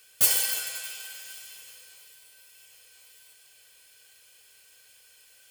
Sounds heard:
hi-hat, cymbal, percussion, musical instrument, music